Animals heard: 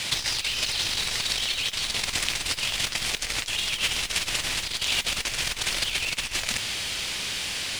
Blackburnian Warbler, Ovenbird, Red-eyed Vireo